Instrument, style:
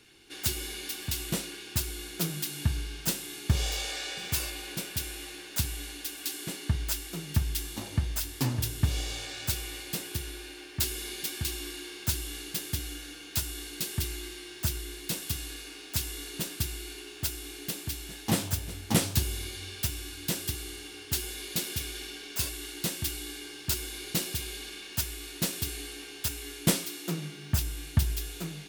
drum kit, jazz